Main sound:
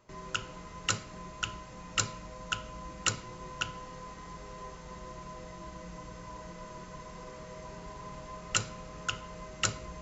valve